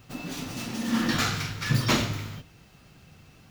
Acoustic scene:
elevator